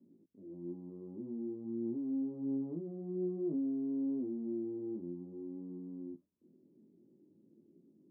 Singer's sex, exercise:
male, arpeggios